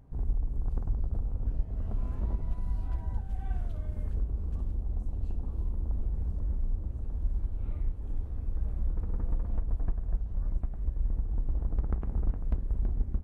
Bob Ulrich Shuttle Launch
This is a field recording, from the observation area, of the Space Shuttle STS130 launch of 2/8/2010. It includes crowd noise before and after the actual launch itself. Launch time was 4:14 AM, EST.
Bob Ulrich made this recording using a mini-disk recorder and a Crown SASS-P MKII Stereo PZM microphone.
ambience, launch, shuttle